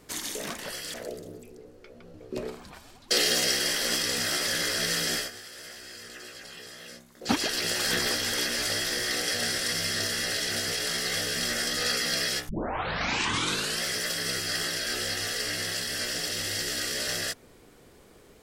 Recording of a Russian water pump, still used as the water supply for my friend's dacha where I was recently on holiday.
Unprocessed, recorded with a Zoom H2.
metallic, water, pump